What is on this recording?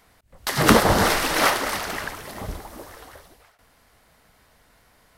Splash, Jumping, C
Raw audio of someone jumping into a swimming pool.
An example of how you might credit is by putting this in the description/credits:
The sound was recorded using a "H1 Zoom recorder" on 28th July 2016.
jump, jumping, pool, splash, splashing, splosh, swimming